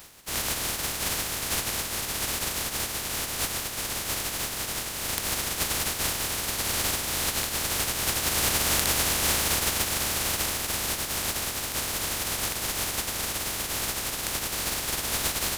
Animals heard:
Eastern Wood-Pewee